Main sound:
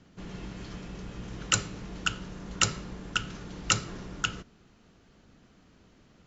valve